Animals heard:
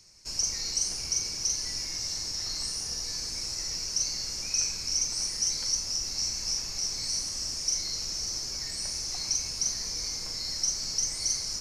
Plain-winged Antshrike, Ruddy Quail-Dove, Spot-winged Antshrike, unidentified bird